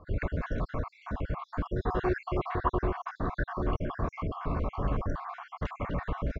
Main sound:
pump